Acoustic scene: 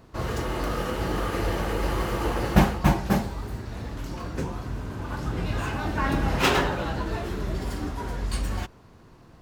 cafe